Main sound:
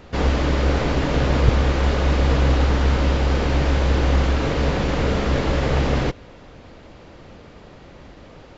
fan